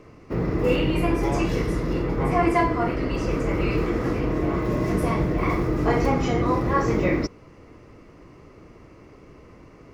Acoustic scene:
subway